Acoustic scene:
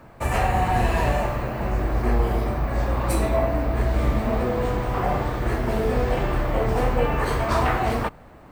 cafe